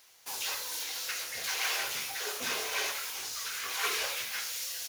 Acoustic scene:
restroom